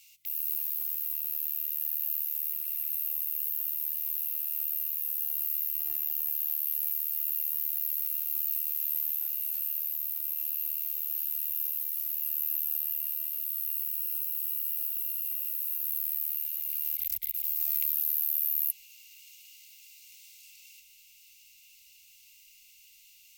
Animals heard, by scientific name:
Ruspolia nitidula